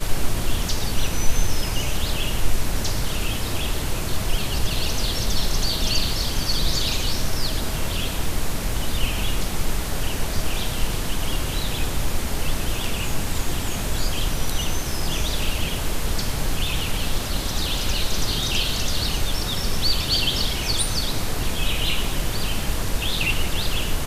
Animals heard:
Black-and-white Warbler, Black-throated Green Warbler, Chestnut-sided Warbler, Eastern Chipmunk, Indigo Bunting, Ovenbird, Red-eyed Vireo